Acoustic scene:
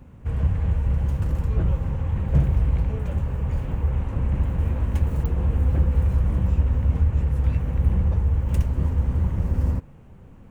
bus